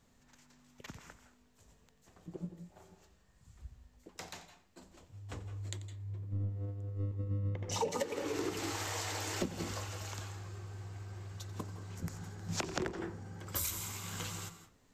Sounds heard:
light switch, running water, toilet flushing